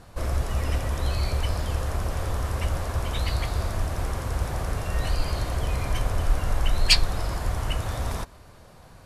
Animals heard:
Eastern Phoebe, Red-winged Blackbird